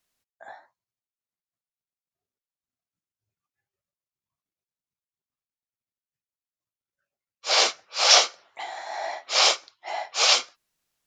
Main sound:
sniff